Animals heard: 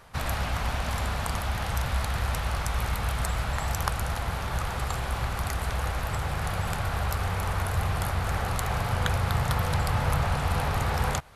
unidentified bird